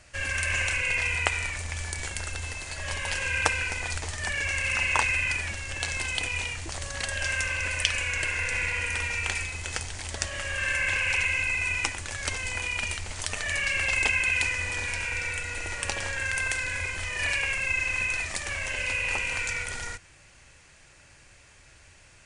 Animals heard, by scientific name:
Physalaemus albonotatus